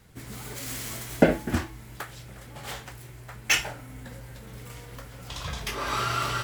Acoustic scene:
cafe